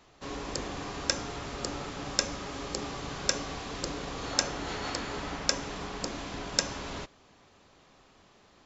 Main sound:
valve